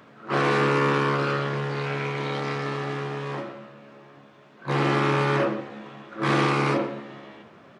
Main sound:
ship or boat